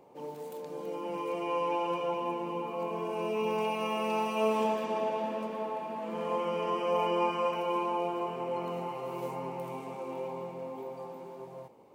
Every hour a ticket inspector goes with this "a cappella" singing.